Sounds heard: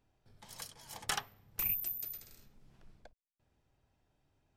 coin (dropping), domestic sounds and home sounds